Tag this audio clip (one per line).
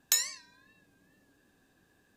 bell
clang
ding
flanger
gong
metal
ping
water